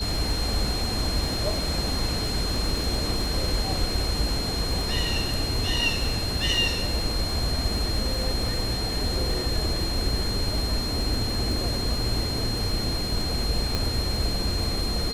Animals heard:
Blue Jay